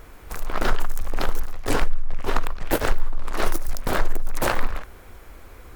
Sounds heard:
walk and footsteps